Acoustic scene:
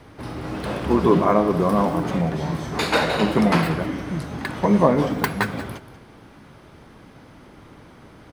restaurant